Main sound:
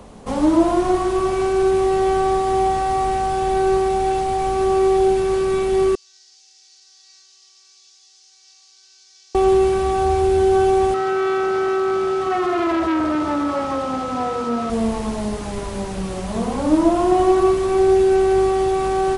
alarm